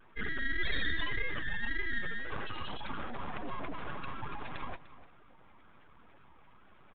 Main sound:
clapping